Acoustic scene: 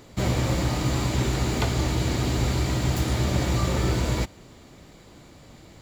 cafe